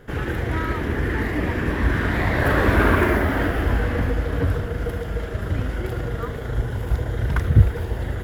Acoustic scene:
residential area